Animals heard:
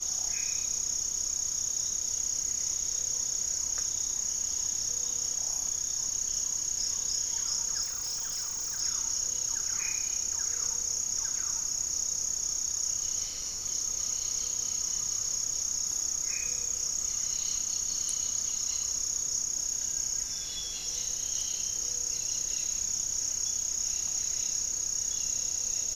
Black-faced Antthrush, Black-spotted Bare-eye, Black-tailed Trogon, Gray-fronted Dove, Great Antshrike, Thrush-like Wren, unidentified bird